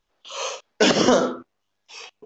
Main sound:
cough